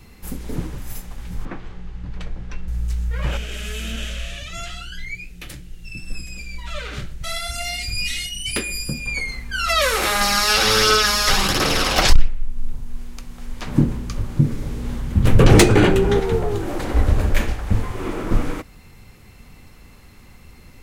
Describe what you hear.
Door Sequence
door, sequence